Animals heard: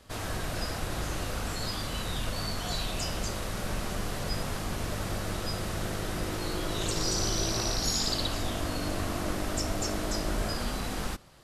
Olivaceous Woodcreeper, Rufous-capped Warbler